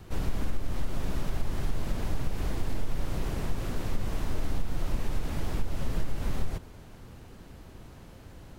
Brown noise generated with Cool Edit 96. No effects.